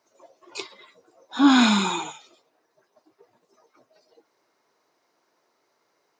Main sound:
sigh